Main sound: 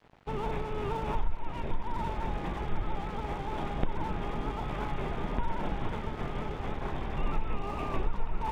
mosquito